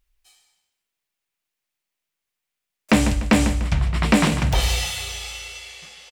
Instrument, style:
drum kit, hiphop